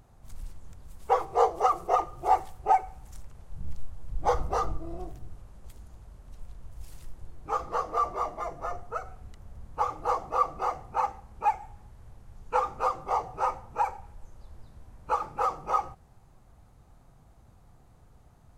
An insisting and annoying dog recorded in a forrest in Aarhus. Recorded both close and from a distant.